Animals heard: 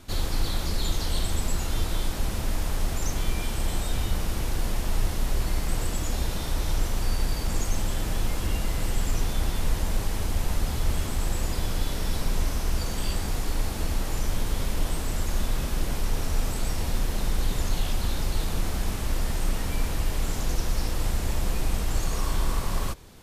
Black-capped Chickadee, Black-throated Green Warbler, Ovenbird